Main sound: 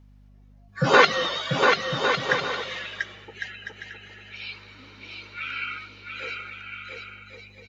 sigh